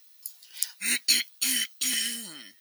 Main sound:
throat clearing